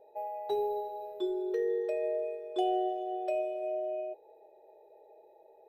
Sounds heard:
mallet percussion, percussion, musical instrument, music